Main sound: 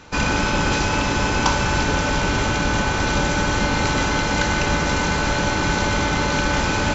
pump